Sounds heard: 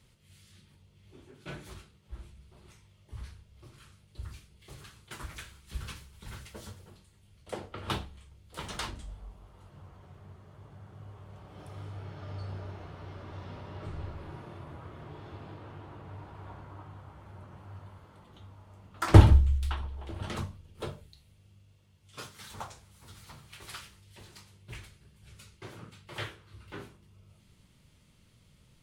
footsteps, window open close